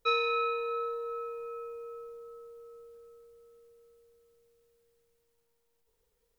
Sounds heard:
glass